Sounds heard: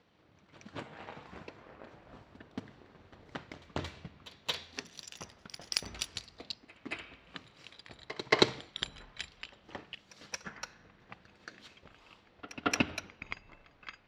door open close, footsteps, keychain, light switch